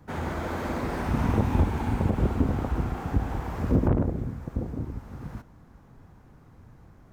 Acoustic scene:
street